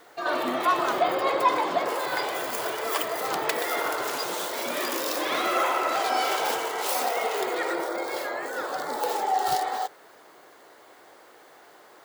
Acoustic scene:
residential area